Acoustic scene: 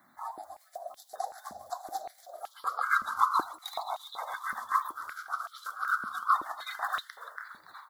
restroom